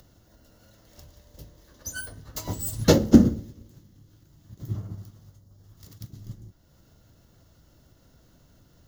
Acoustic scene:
elevator